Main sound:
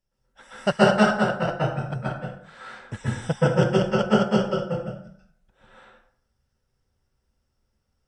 laughter